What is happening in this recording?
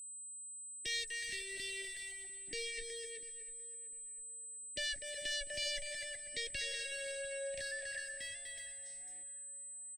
paul t high echo tube loop 1
echo guitar sounds